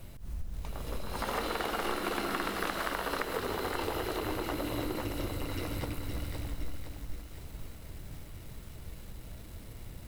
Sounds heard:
engine